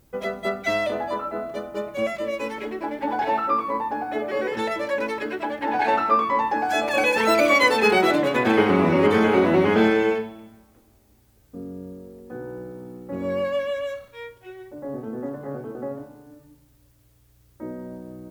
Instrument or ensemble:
accompanied violin